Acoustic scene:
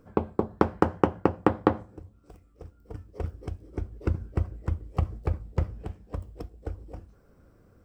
kitchen